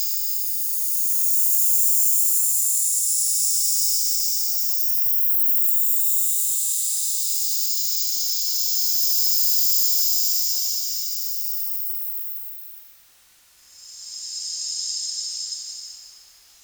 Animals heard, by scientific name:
Barbitistes ocskayi